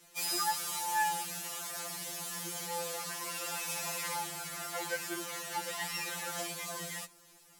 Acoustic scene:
park